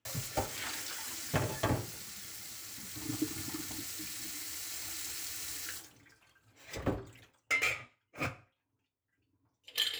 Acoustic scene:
kitchen